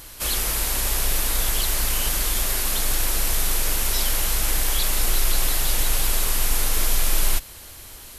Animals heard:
Hawaii Amakihi, House Finch